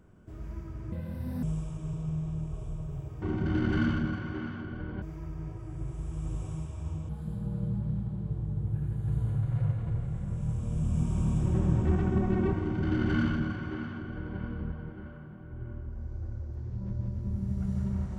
North Shaman Ambiance
North Shaman - Sound Design
SFX conversion Edited: Adobe + FXs + Mastered
Music
Free, Movie, Amb, Sound, Shaman, Dramatic, Voice, Cave, Public, North, Soundscape, Ambience, Atmosphere